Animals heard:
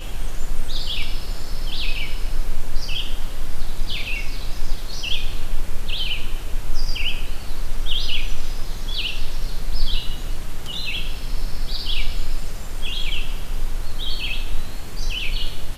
Black-throated Green Warbler, Blackburnian Warbler, Dark-eyed Junco, Eastern Wood pewee, Ovenbird, Pine Warbler, Red-eyed Vireo